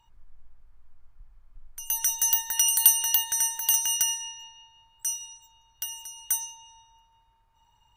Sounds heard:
bell